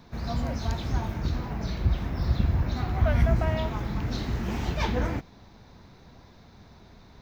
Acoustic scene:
park